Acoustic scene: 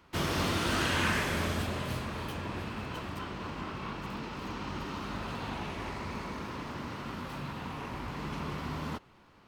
street